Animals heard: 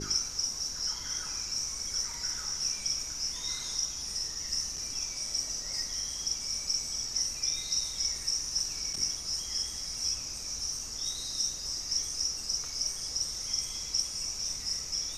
Hauxwell's Thrush, Piratic Flycatcher, Thrush-like Wren